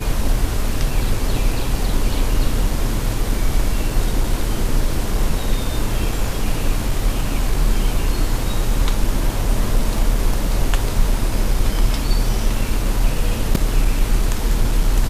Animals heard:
American Robin, Black-capped Chickadee, Black-throated Green Warbler, Hermit Thrush, Ovenbird